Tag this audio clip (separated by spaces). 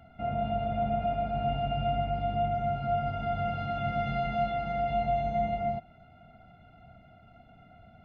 ambient multisample atmosphere drone